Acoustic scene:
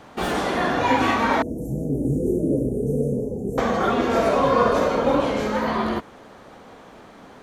crowded indoor